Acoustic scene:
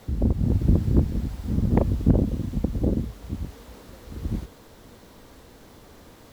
park